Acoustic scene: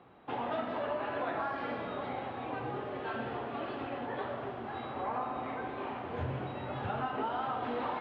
subway station